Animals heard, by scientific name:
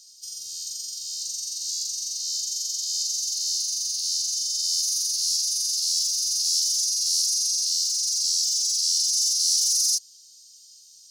Hadoa duryi